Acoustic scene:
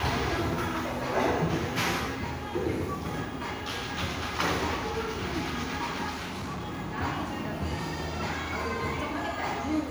crowded indoor